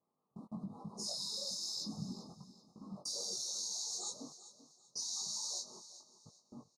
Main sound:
sniff